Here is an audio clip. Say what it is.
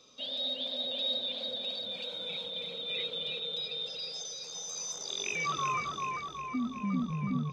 ESERBEZE Granular scape 11
This sample is part of the "ESERBEZE Granular scape pack 1" sample pack. 4 minutes of weird granular space ambiance.